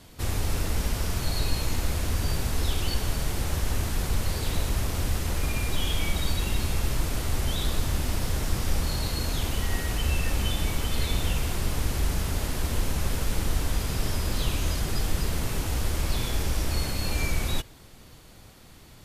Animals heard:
Black-throated Green Warbler, Blue-headed Vireo, Hermit Thrush